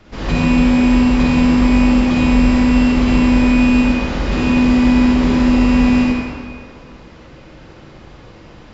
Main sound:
slide rail